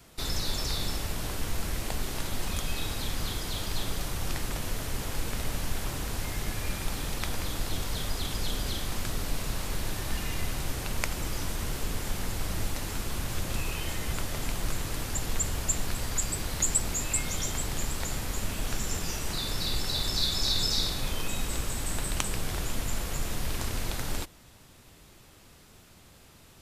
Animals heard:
Black-throated Green Warbler, Eastern Chipmunk, Ovenbird, Wood Thrush